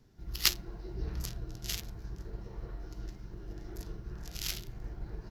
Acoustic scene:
elevator